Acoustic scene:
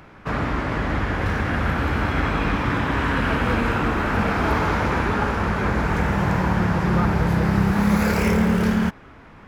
street